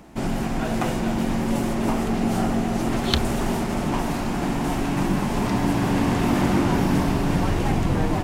singapore-mrt-give-way2
Station ambience, followed by
"Attention please, please give way to alighting passengers before boarding. Thankyou."
(twice) and then
"Please mind the platform gap"
mind-the-gap, mrt, singapore, station, train